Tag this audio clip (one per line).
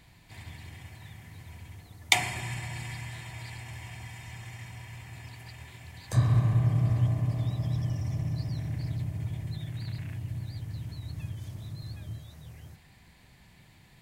wire-fence
mournful
creepy
spring
metal
field-recording
weird
ambiance
nature
menacing